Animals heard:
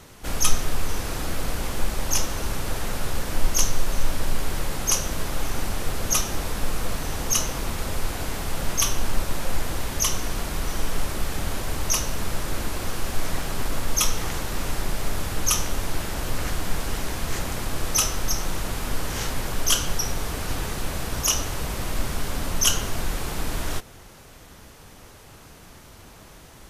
Red Squirrel